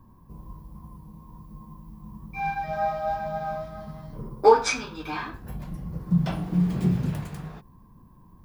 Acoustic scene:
elevator